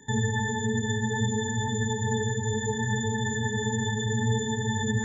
independent pink noise ringa
Independent channel stereo pink noise created with Cool Edit 96. FFT filter effect applied leaving only 220k, 440k, etc.
filter, noise, pink, stereo